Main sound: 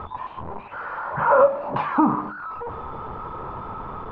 sneeze